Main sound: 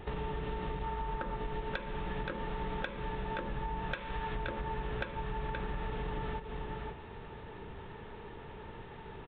valve